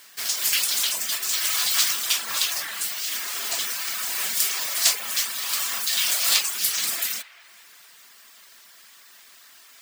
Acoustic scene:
restroom